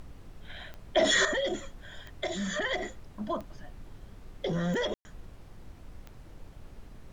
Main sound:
cough